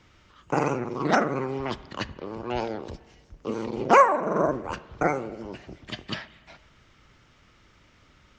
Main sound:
dog bark